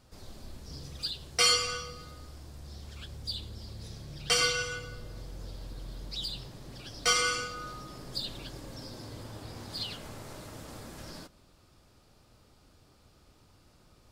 bird ambiance with motorcycle and church bells
field recording with lots of birds @ a village in Spain.
5th recording in a group of seven.